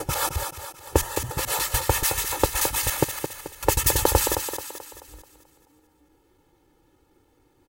Touchpad, sliding
Using the bar of touchpad.
Computer, CZ, Czech, Panska, sliding, touchapd